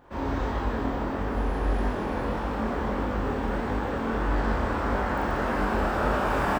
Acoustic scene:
street